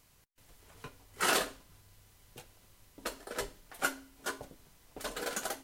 Some deep metal scraping and impacts.